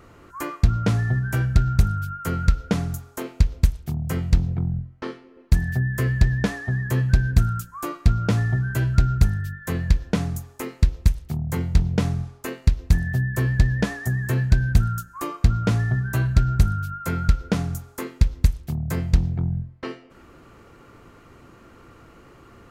Reggae Whistle With Me
Hey! Just made another lil' music! This time it's a happy and chill Reggae!
Used FL Studio 10.
Rhythm inspired by Inhale Exhale Ft. Protoje!